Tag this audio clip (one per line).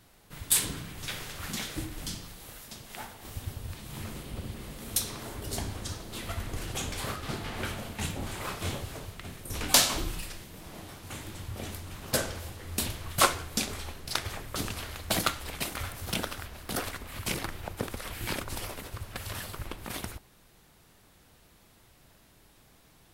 elevator
door
field-recording
closes
opens
interior